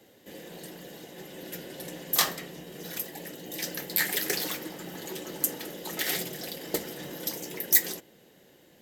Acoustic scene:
restroom